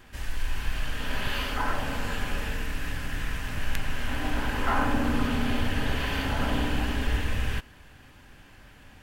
Contact mic recording of the Golden Gate Bridge in San Francisco, CA, USA at southeast suspender cluster #44. Recorded December 18, 2008 using a Sony PCM-D50 recorder with hand-held Fishman V100 piezo pickup and violin bridge.